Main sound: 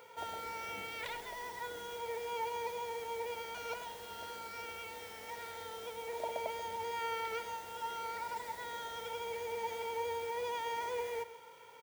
mosquito